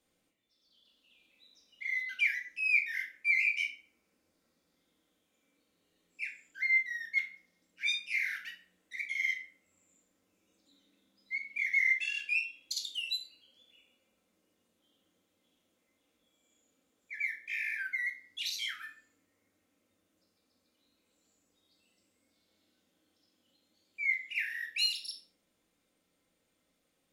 blackbird in blackforest
Blackbird singing at a distance of 8 meters at dusk in a forest near Baiersbronn, Black Forest, southern Germany. Very clean recording nearly without any background noise. Vivanco EM35 on parabolic dish with preamp into Marantz PMD 671.
schwarzwald, forest, merle-noire, birdsong, turdus-merula, bird, blackbird, spring